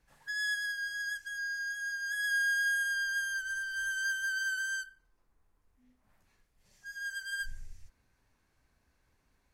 Sounds from objects that are beloved to the participant pupils at the Can Cladellas school in Palau-solità i Plegamans, Barcelona. The source of the sounds has to be guessed.